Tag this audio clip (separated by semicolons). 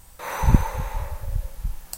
exhale; Human-body; people